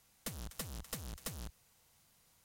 Do you LOVE Hard Dance like Gabber and Hardstyle? Do you LOVE to hear a great sounding kick that will make you cry its so good?
Watch out for This kick and Several others in the xKicks 1 Teaser in the Official Release Pack.
xKicks 1 contains 250 Original and Unique Hard Dance kicks each imported into Propellerheads Reason 6.5 and tweak out using Scream 4 and Pulveriser